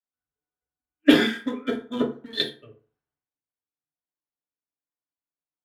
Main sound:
cough